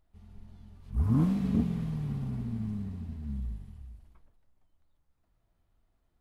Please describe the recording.
car start, accelerate, run R/L and L/R, stop the engine, start again,comes near the H4 in a fixed point, accelerate , screeches, run, stops and close the door.